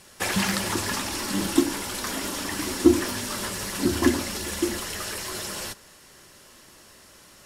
Wasser - Toilettenspülung
toilet, field-recording, flushing